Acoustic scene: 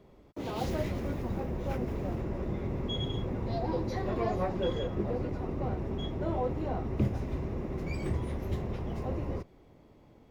bus